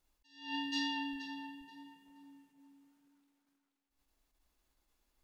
Wine Glass Hit C#4
Wine glass, tuned with water, being hit with an improvised percussion stick made from chopstick and a piece of plastic. Recorded with Olympus LS-10 (no zoom) in a small reverberating bathroom, edited in Audacity. The whole pack intended to be used as a virtual instrument.
Note C#4 (Root note C5, 440Hz).
clean, glass, hit, instrument, melodic, note, one-shot, percs, percussion, percussive, tuned, water, wine-glass